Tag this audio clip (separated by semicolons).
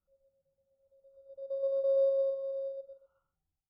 feedback; noise; squeal; harsh; oscillating; microphone